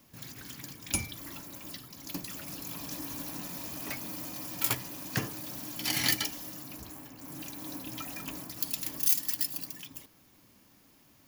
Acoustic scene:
kitchen